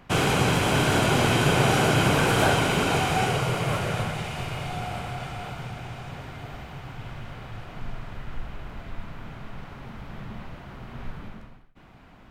City Train Passing by
S-Bahn passing by. Recorded with ZoomH5, in Berlin Südkreuz
by, City, Passing, rail, S-Bahn, Schienen, tracks, train